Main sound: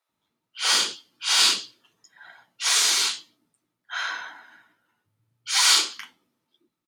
sniff